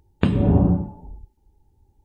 tin plate trembling
plate, tin